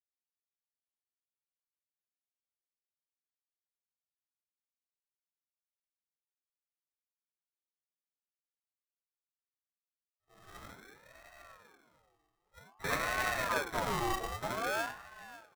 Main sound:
cough